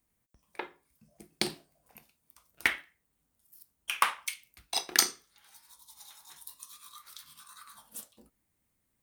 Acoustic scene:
restroom